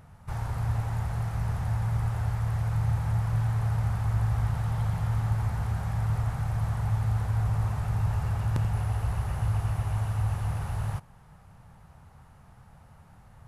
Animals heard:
Northern Flicker